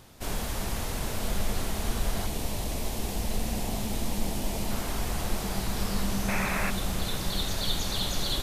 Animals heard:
Black-throated Blue Warbler, Ovenbird